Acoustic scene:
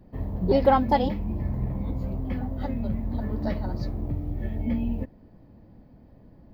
car